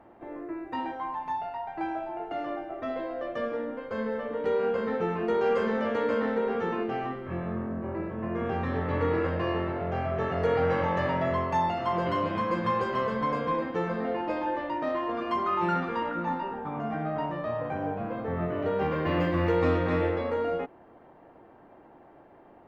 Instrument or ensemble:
solo piano